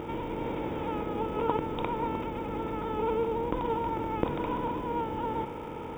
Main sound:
mosquito